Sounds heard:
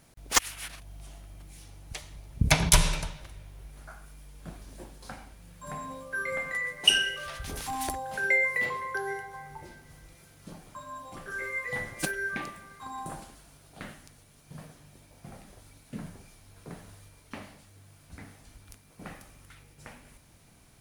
door open close, footsteps, phone ringing